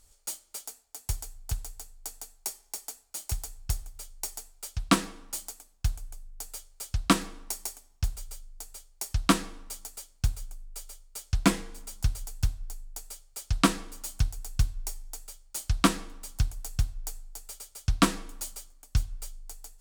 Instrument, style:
drum kit, afrocuban